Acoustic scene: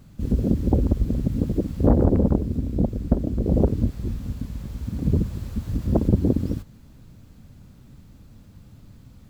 park